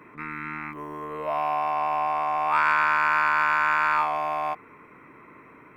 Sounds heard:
singing, human voice